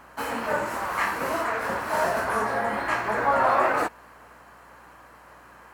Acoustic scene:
cafe